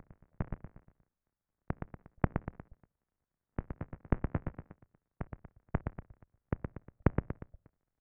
Hits to the mat
box, boxing, mat, Hits